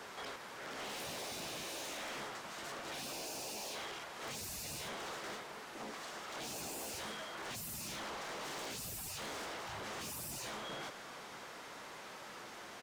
Sound of shower curtain being pulled aside at various speeds. Recorded on a Marantz PMD661 with a shotgun mic.